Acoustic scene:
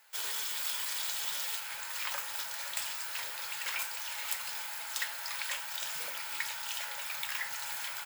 restroom